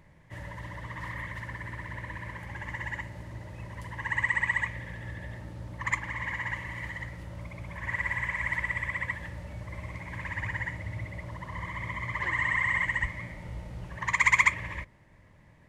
Sound of lake birds.